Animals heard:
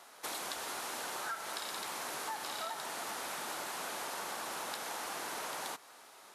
Canada Goose